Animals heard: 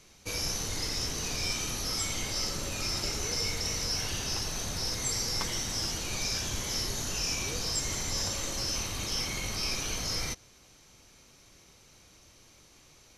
Amazonian Motmot, Black-billed Thrush, Undulated Tinamou, White-winged Becard